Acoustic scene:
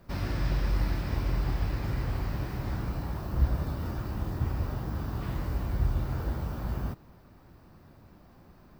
residential area